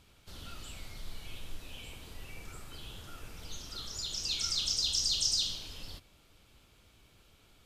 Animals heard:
American Crow, American Robin, Ovenbird, Red-eyed Vireo